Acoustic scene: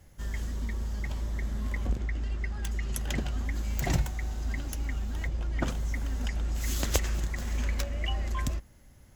car